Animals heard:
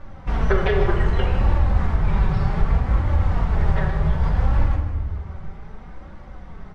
unidentified bird